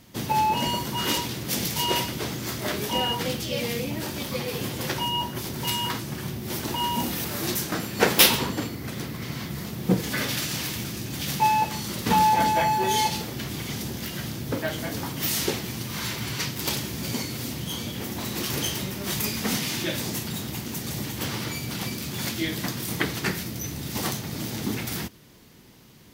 Bustling grocery store checkout
This is a mono recording of a busy checkout section of a supermarket here in the Midwest.
store, busy, supermarket, checkout, grocery, din, shop, cash, register, shopping, cash-register